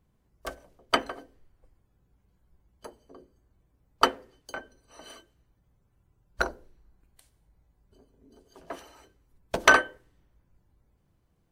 Ceramic Plate Sounds
Sounds of using a plate while eating.